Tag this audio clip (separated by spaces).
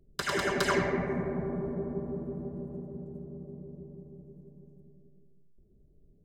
space alien sci-fi laser power